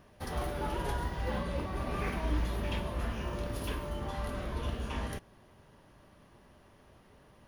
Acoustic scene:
crowded indoor